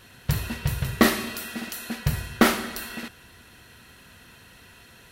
beat - ride - 16s - heavy - efx
A drum beat, kinda heavy. Compressed. Straight.